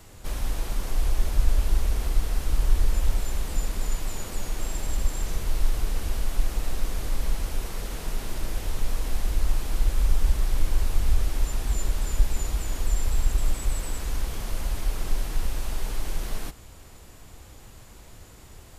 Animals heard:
Golden-crowned Kinglet